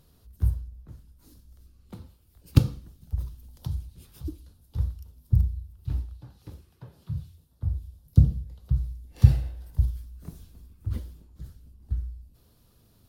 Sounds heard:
footsteps